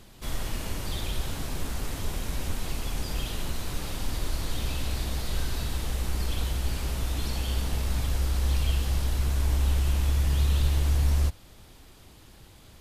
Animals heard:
Eastern Wood pewee, Ovenbird, Red-eyed Vireo